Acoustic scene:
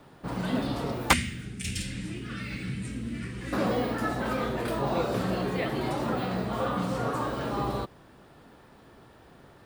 crowded indoor